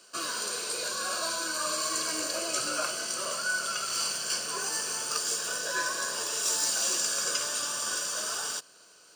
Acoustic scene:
restaurant